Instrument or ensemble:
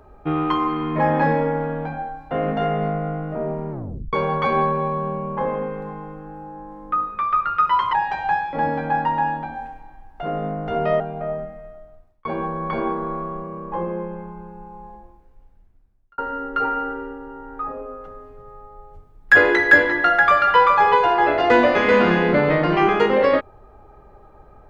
solo piano